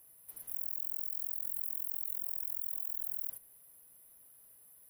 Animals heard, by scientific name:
Roeseliana roeselii